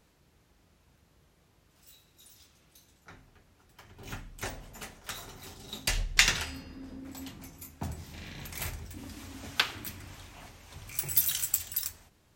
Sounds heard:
door open close, footsteps, keychain